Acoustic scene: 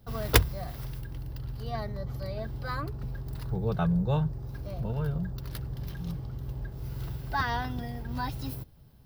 car